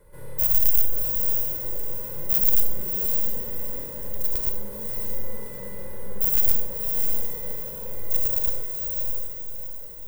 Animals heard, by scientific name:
Poecilimon chopardi